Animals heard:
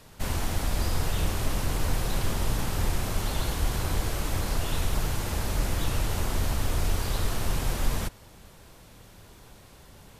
Red-eyed Vireo